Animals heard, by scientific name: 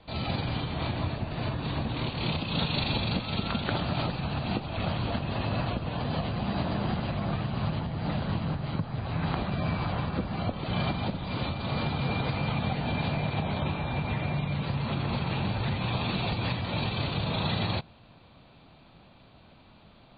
Quesada gigas